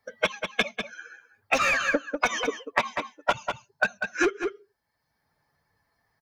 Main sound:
cough